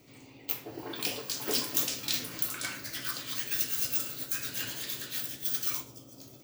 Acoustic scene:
restroom